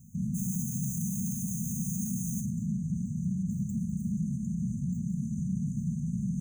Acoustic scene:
subway station